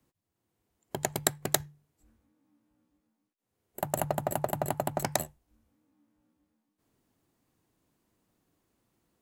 Touchpad, clicking
Hitting the touchpad's clicking bar.